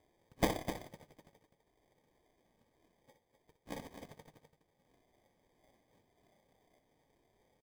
FX Sproing 01
Wood snapping back into position; a kind of cartoonish SPROING!